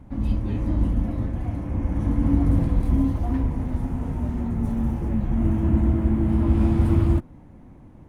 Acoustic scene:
bus